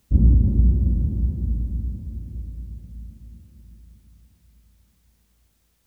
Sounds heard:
boom, explosion